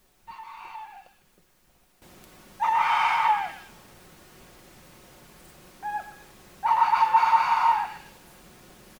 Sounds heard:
bird, wild animals, animal